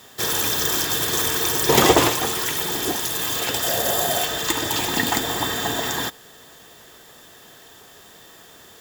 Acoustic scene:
kitchen